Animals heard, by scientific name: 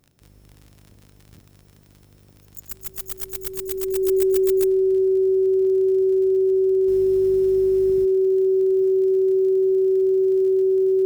Pholidoptera macedonica